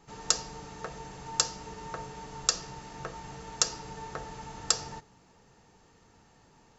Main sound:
valve